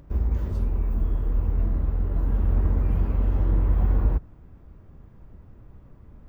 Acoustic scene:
car